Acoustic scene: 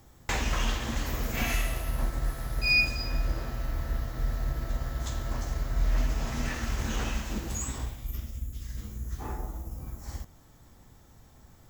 elevator